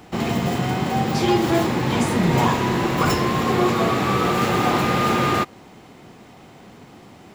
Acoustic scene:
subway